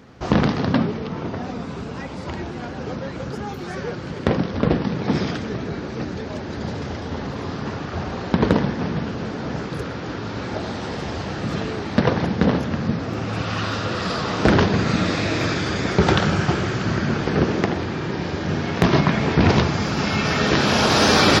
Fireworks-Street2
Walking down a semi-busy street with fireworks exploding in the background. Cars and trucks driving by. Similar to a street with explosions or gunshots in the background. Clip # 2.